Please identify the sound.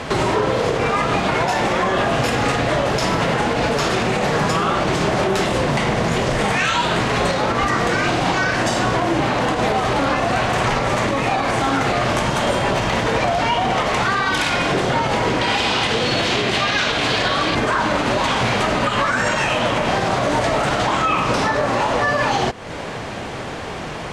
Mall Ambience
Recording made April 22, 2017 at the Mayflower Mall in Sydney, Nova Scotia, Canada in the food court while I waited for my partner to get a haircut. :) No specific special sounds to call out here; this is just good general walla for a mall scene.
Recorded on iPhone 6 Plus 128 GB
general-noise, mall, soundscape, ambiance, atmosphere, background, ambience, field-recording, background-sound, walla, ambient